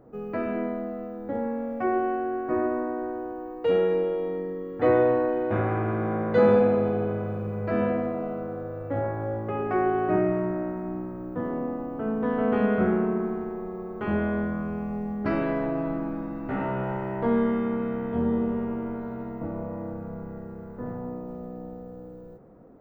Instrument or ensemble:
solo piano